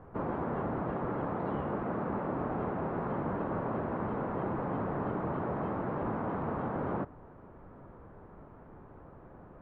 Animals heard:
Golden-crowned Kinglet, Red-breasted Nuthatch